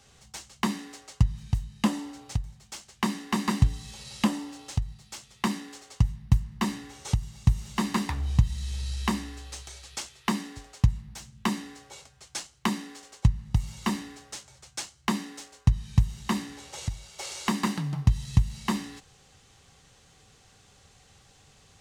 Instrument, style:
drum kit, rock